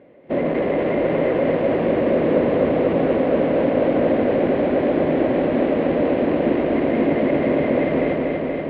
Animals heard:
White-breasted Nuthatch